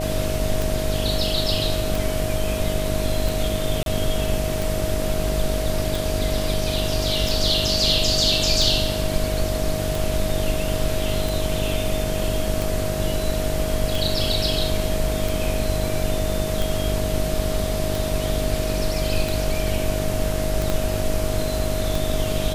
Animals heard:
American Robin, Black-capped Chickadee, House Wren, Mourning Warbler, Ovenbird, Scarlet Tanager, Veery